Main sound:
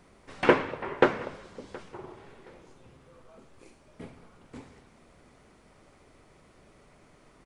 jackhammer